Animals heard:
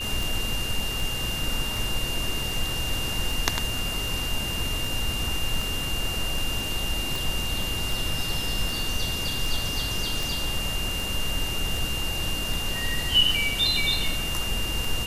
Black-throated Green Warbler, Hermit Thrush, Ovenbird